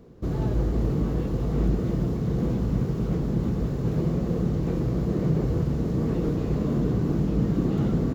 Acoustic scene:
subway